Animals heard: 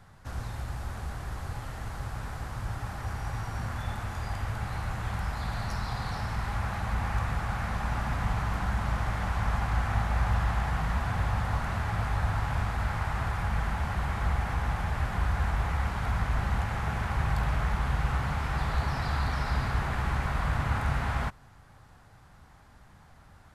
Common Yellowthroat, Song Sparrow